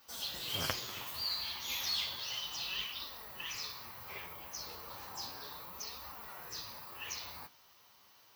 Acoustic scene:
park